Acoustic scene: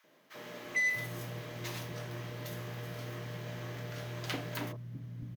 kitchen